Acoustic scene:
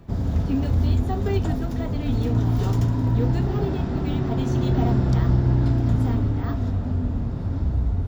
bus